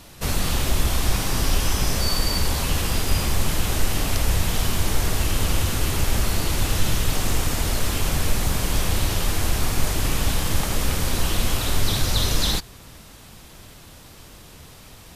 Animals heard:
Black-throated Green Warbler, Ovenbird